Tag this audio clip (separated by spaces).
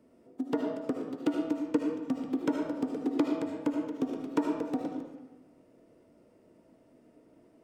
environmental-sounds-research drum bongo percussion